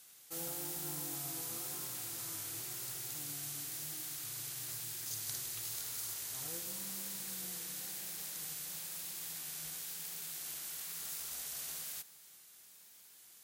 Content warning
Experimental aalap in Indian music. Sound is recorded on simple mobile phone during practice
sound, Swar, Vocal, Classical, reverb, effect, soundeffect, 4x4-Records, aalap, J-Lee, Music, Hindustani, Indian, FX, sound-effect